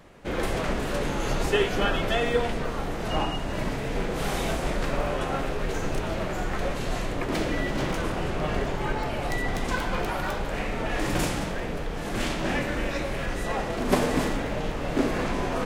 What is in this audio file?
Passenger security screening at San Francisco International Airport (SFO). This 56 second recording was captured behind the Terminal 3 TSA checkpoint on September 29, 2006, with pair of Sennheiser MKH-800 microphones in a mid-side arrangement (mixed here to conventional left-right stereo) and a Sound Devices 744T digital recorder.
airport, checkpoint, field-recording, homeland-security, security, sfo, tsa